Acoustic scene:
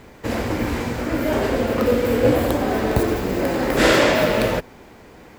subway station